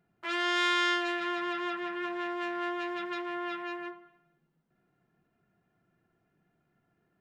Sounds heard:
trumpet, brass instrument, musical instrument, music